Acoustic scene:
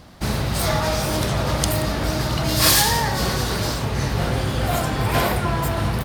restaurant